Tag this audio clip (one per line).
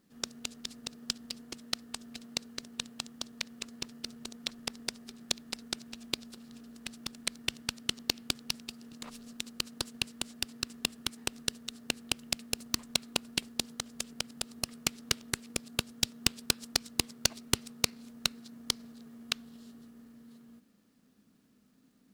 beating-off
masturbating
jerking-off
masturbation